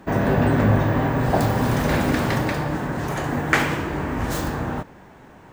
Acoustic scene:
elevator